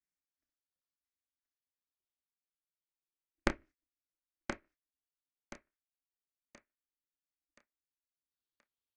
hit with a book